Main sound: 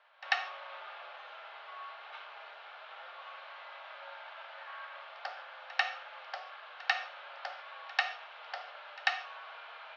valve